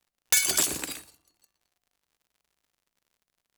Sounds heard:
shatter, glass